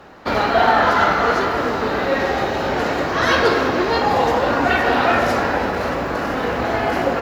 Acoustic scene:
crowded indoor